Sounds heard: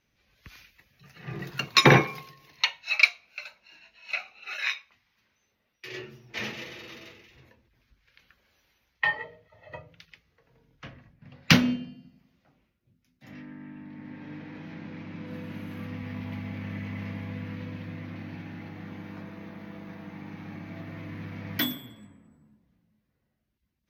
cutlery dishes, microwave